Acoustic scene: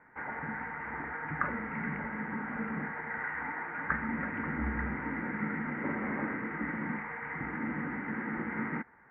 restroom